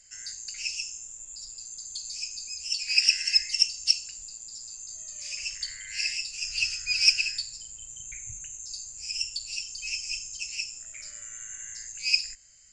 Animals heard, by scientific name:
Dendropsophus minutus, Dendropsophus nanus, Physalaemus albonotatus, Pithecopus azureus